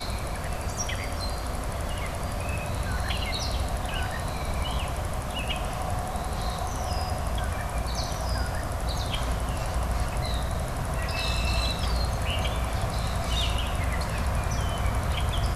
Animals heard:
American Robin, Gray Catbird, Red-winged Blackbird